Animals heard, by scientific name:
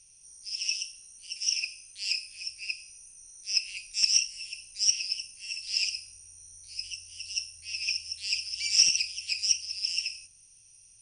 Dendropsophus minutus